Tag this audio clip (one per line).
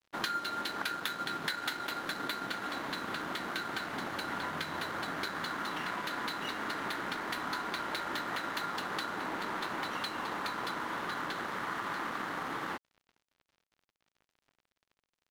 ambience
flagpole